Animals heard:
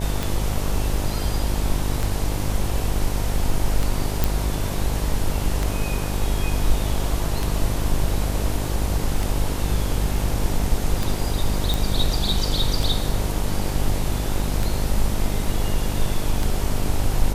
Blue Jay, Eastern Wood pewee, Hermit Thrush, Ovenbird